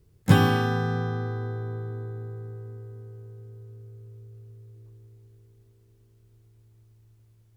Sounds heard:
acoustic guitar, strum, guitar, plucked string instrument, musical instrument, music